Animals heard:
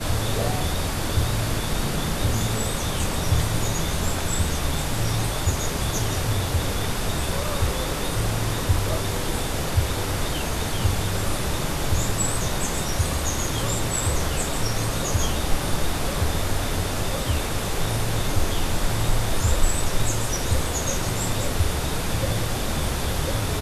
Chestnut-capped Brushfinch